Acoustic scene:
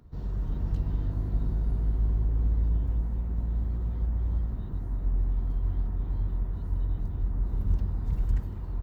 car